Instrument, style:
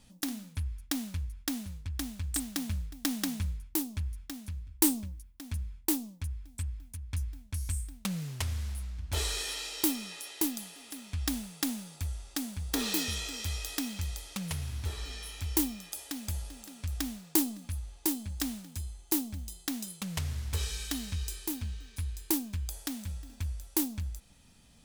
drum kit, neworleans